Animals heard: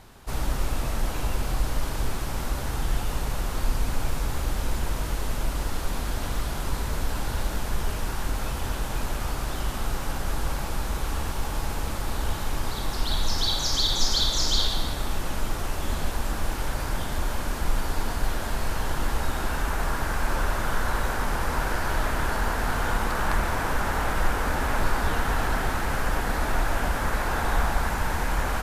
Ovenbird, Red-eyed Vireo